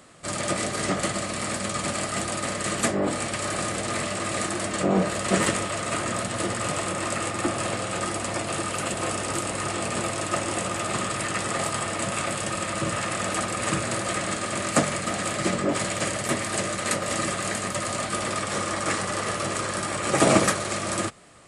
Computer - robot electronic noises
Electronic feel sounds like a half man half robot or machine at work.
machine, spaceship, android, sci-fi, space, robot, robotic, gadget, scifi, artificial, electronic, interface, computer, cyborg